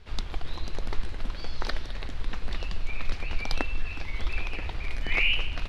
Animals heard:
Hawaii Amakihi, Omao, Red-billed Leiothrix